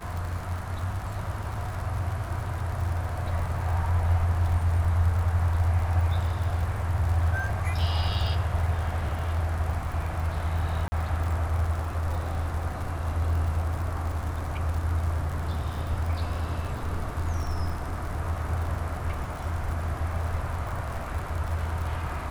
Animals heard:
Red-winged Blackbird